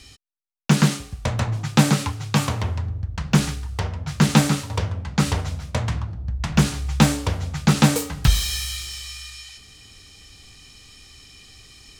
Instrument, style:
drum kit, pop